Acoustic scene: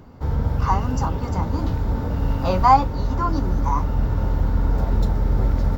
bus